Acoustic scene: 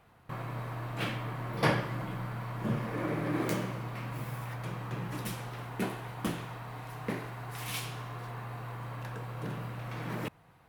elevator